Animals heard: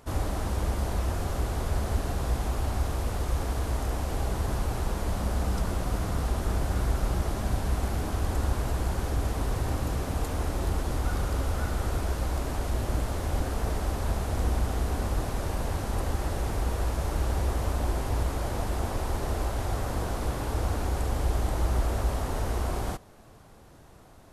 American Crow